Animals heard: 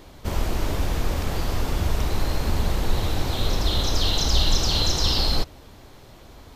Black-throated Blue Warbler, Eastern Wood pewee, Ovenbird